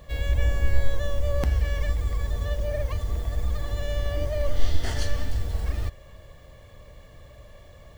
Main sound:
mosquito